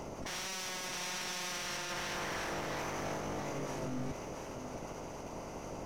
This sound almost sound's like a monster screaming and screeching quietly almost and sound's like it's echoing as well.